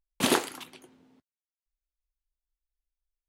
A sound I made on vacation. It's made of 2 bags that I shook around, and was meant to sound like the classic COD weaponSwap sound. ENJOY!
My name is twisterOrtiz:)
THANKS